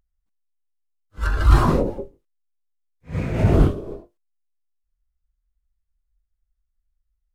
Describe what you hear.
01 Whoosh,Metal,Alien
This is a collection of whooshes that I created using Melted Sounds' Whoosh Reaktor patch, loaded with a collection of samples I recorded of a piece of sheet metal being rubbed with my hand. There are 35 different whooshes of fairly similar length in 01, and 29 varied whooshes in 02 which were hand-performed within the patch.
ps. If you like these, there is a second file with a wider variety of whooshes in a similar style here:
Swish, Space-ship, by, Whoosh